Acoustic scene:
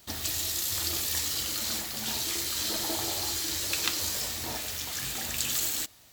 restroom